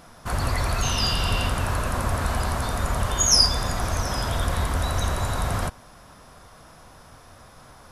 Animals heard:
Red-winged Blackbird, Song Sparrow